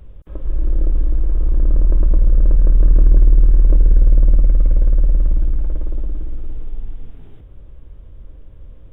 Monster Inhale
creature, fantasy